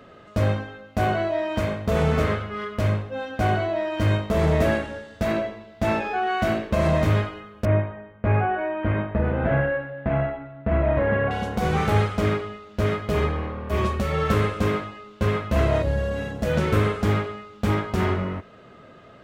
Major Morales is inspecting the regiment.